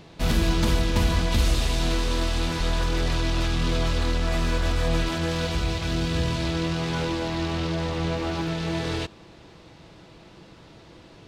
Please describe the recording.
"Broken Fable" is a Modern piano with Rock final Soundtrack, composed, performed and arranged by Mimmo D'Ippolito aka Eternalkeys - from "M. D'Ippolito's Eternalkeys" (2010)